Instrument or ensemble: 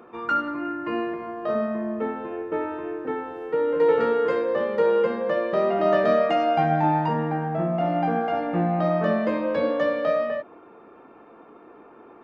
solo piano